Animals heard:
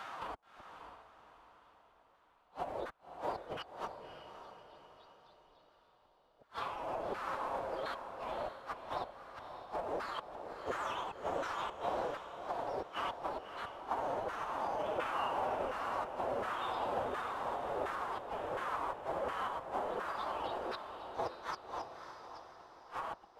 Black-and-white Warbler, Chestnut-sided Warbler, Eastern Wood pewee, Evening Grosbeak, Ovenbird, Pine Warbler, Red-eyed Vireo